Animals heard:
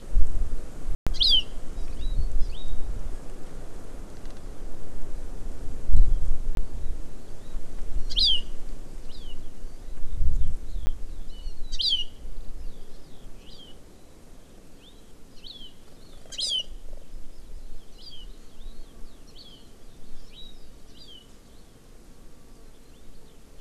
Eurasian Skylark, Hawaii Amakihi